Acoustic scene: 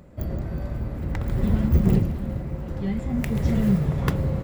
bus